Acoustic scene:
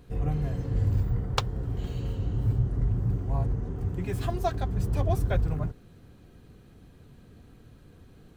car